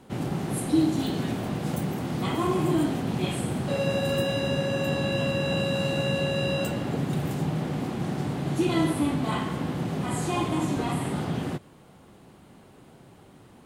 Tokyo - Train Interior
Recorded in May 2008 using a Zoom H4 on the Hibiya subway line. Contains male and female announcers. Stops at Tsukiji and Higashi Ginza stations. General atmos including doors opening and closing and roaring through a tunnel. Unprocessed apart from a low frequency cut.